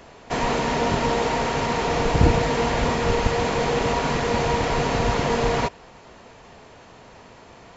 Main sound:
fan